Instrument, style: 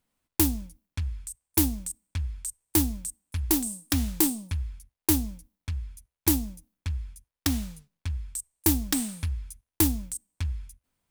drum kit, rock